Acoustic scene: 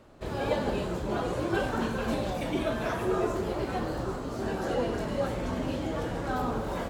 crowded indoor